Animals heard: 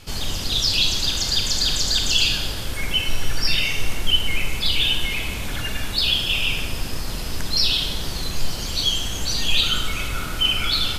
American Crow, American Robin, Black-and-white Warbler, Black-throated Blue Warbler, Black-throated Green Warbler, Ovenbird, Pine Warbler, Red-eyed Vireo, Wood Thrush